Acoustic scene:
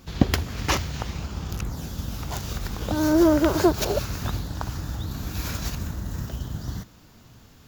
park